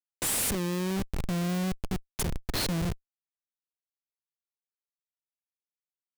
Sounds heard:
female speech and woman speaking, speech, human voice